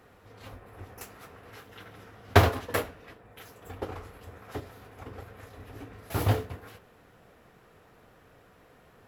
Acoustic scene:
kitchen